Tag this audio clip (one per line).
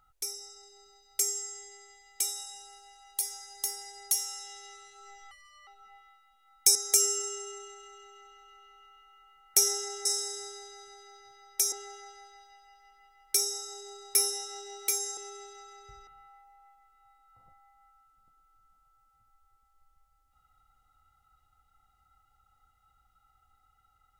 Sound
Nottbowl
Korea